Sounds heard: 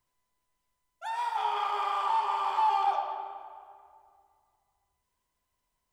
screaming, human voice